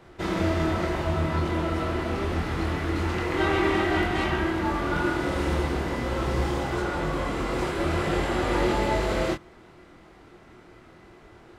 The streets of Cairo